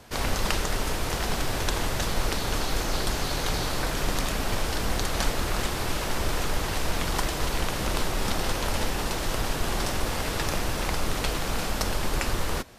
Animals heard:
Ovenbird